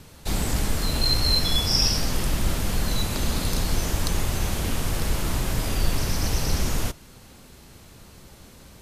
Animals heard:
Black-throated Blue Warbler, Black-throated Green Warbler, Blackburnian Warbler, Ovenbird